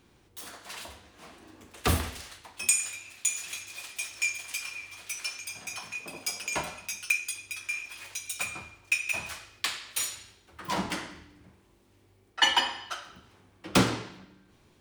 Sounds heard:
cutlery dishes, microwave, wardrobe drawer open close